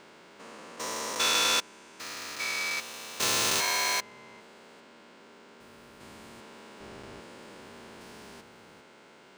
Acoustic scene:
kitchen